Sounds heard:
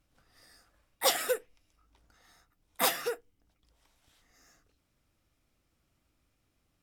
cough, respiratory sounds